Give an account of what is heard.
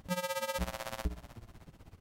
Used in my game "Spastic Polar Bear Anime Revenge"
Was synthesized in Audacity.